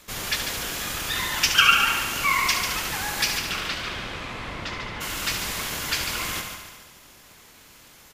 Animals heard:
Cape Robin-Chat